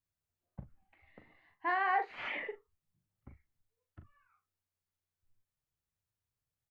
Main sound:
sneeze